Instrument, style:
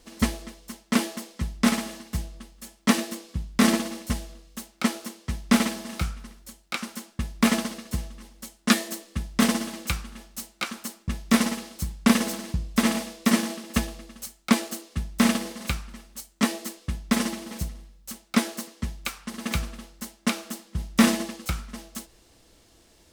drum kit, neworleans